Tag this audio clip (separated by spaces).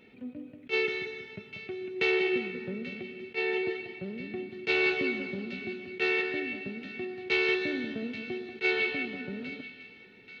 electric-guitar riff processed-guitar guitar